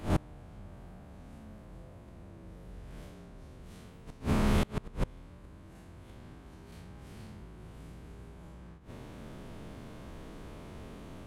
Bus Int Transit Pull Up Doors Exit Onto Street The Bus Departs
Bus, Internal, Street